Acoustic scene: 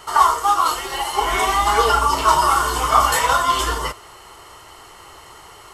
crowded indoor